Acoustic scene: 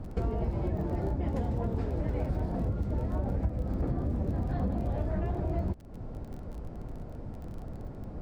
crowded indoor